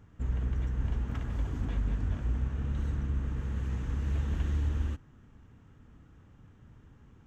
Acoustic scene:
car